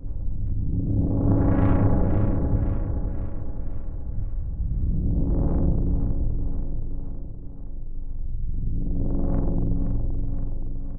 An abstract electronic sound produced using oscillator/Arpeggiator/LFO/delay vst´s and and edited in audition.
perhaps suitable for dark ambient industrial soundscapes / sound design
oscillator, abstract, sound, electronic